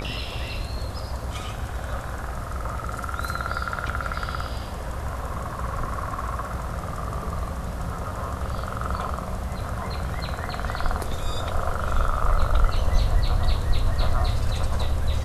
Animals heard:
Common Grackle, Eastern Phoebe, Northern Cardinal, Red-winged Blackbird